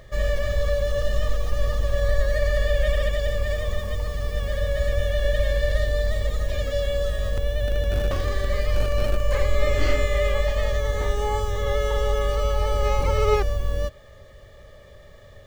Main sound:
mosquito